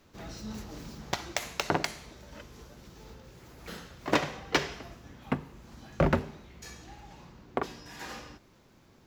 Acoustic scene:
restaurant